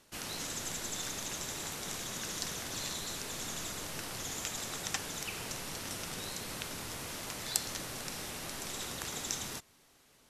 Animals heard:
Warbling White-eye